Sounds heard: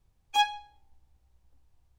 bowed string instrument, musical instrument, music